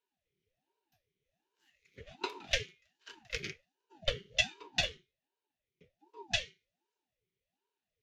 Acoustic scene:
kitchen